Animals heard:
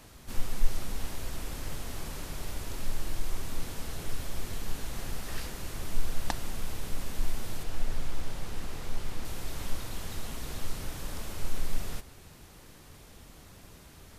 Ovenbird